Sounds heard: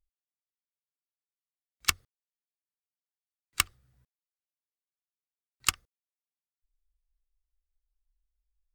scissors, domestic sounds and home sounds